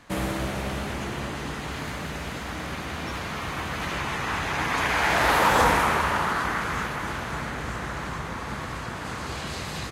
City Ambience
ambience, cars, city, field-recording, traffic, urban